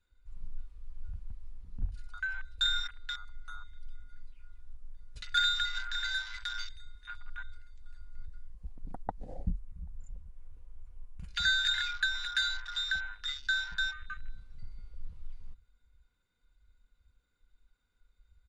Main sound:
bell